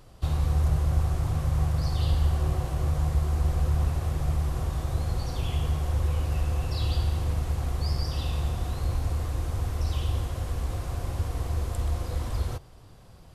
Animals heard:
Red-eyed Vireo